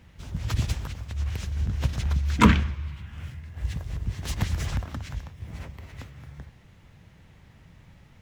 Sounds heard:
door open close, footsteps